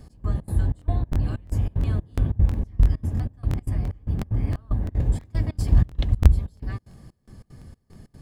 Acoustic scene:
car